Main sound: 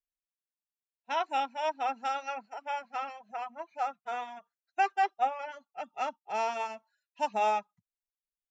laughter